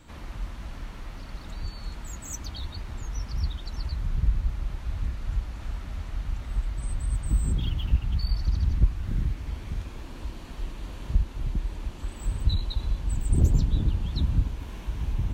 Birds singing in a tree by a streM